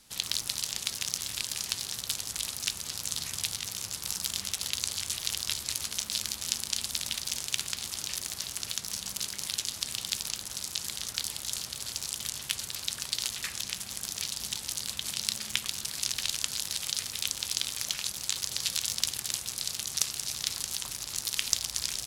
Recording of rain on a cement patio under a roof ledge with no gutters. 2 microphones, sm58 and condenser.